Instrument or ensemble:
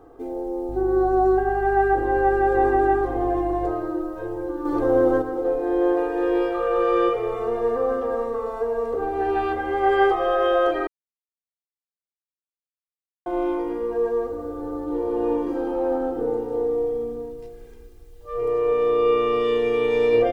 wind octet